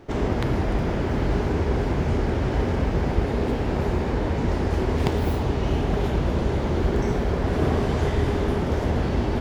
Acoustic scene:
subway station